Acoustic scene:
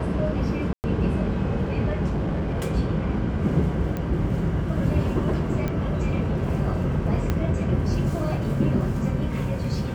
subway